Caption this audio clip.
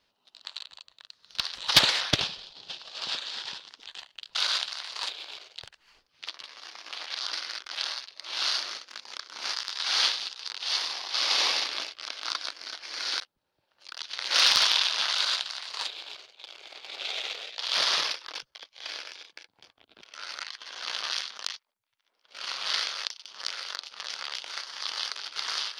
Stainless Steel Scrub Pad recorded with a piezzo mic